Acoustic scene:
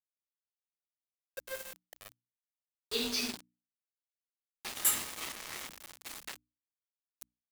elevator